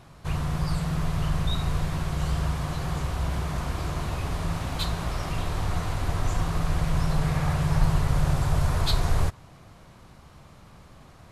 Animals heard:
Gray Catbird, Red-winged Blackbird